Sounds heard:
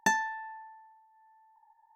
acoustic guitar, guitar, plucked string instrument, musical instrument, music